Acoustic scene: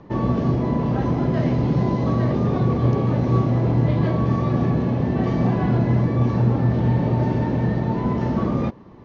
crowded indoor